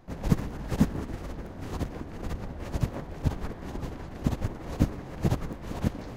Rubbing against clothing
Jeans pocket with an object in it... a recorder. Recorded with a Zoom H2.